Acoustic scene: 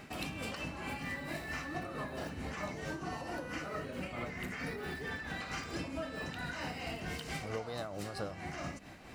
restaurant